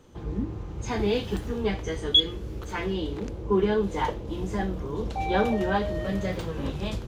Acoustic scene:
bus